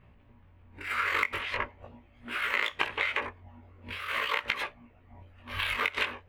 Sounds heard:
scissors, domestic sounds and home sounds